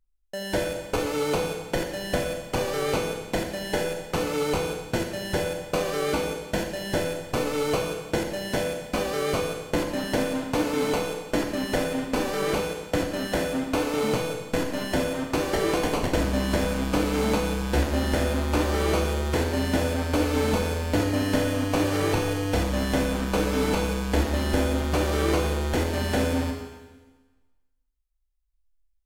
Retro arcade music #5
You can use this loop for any of your needs. Enjoy. Created in JummBox/BeepBox.
chiptune, sample, game, background, soundtrack, ost, arcade, electro, music, atmosphere, rhythmic, melody